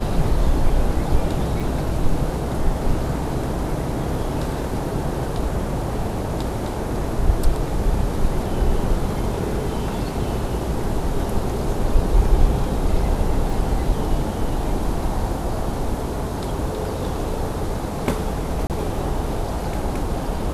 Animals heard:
Red-winged Blackbird